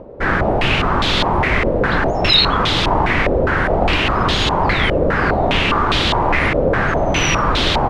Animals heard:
Orange-billed Nightingale-Thrush, Rufous-collared Sparrow